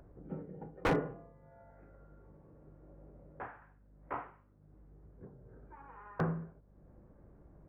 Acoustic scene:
kitchen